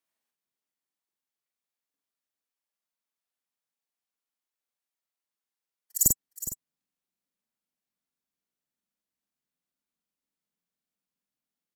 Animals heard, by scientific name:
Pholidoptera transsylvanica